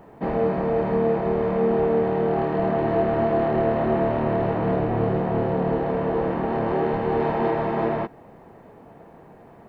Octaving horns
For creating this sound I used:
Handmade didgeridoo of pvc tubes
Sound picked by microphone AKJ-XMK03
Effects used in post:
In Guitar Rig 4:
1. Tube compressor
2. AC Box amp